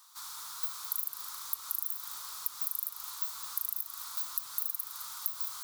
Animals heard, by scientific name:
Ancistrura nigrovittata